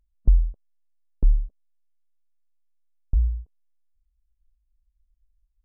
several kicks made in BLOK modular
kick, synth